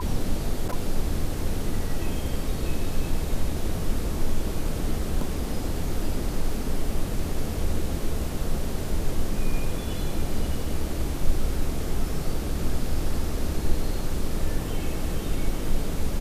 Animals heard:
Black-throated Green Warbler, Brown Creeper, Hermit Thrush